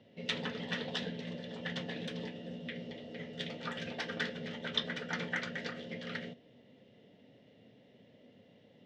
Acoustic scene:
restroom